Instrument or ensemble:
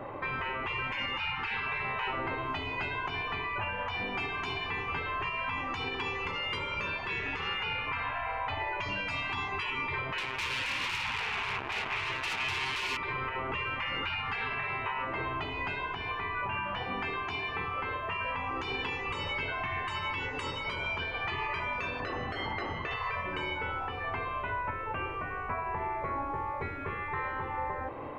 solo piano